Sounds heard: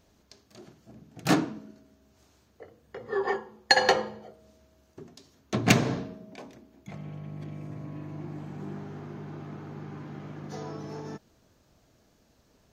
cutlery dishes, microwave, phone ringing